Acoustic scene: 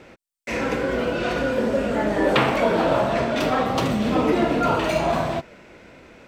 restaurant